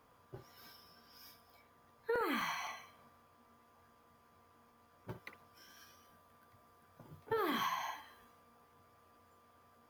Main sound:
sigh